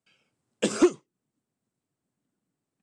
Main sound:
sneeze